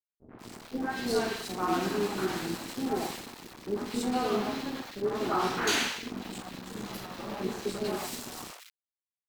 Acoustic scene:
cafe